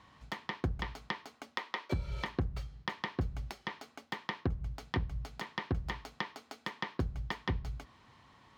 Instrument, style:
drum kit, afrobeat